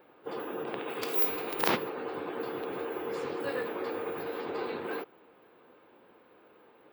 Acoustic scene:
bus